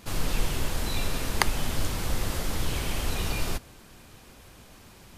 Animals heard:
Blue Jay, Red-eyed Vireo